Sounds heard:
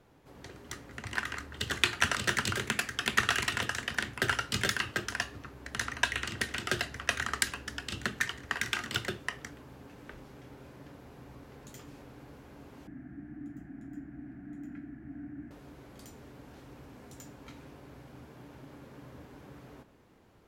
keyboard typing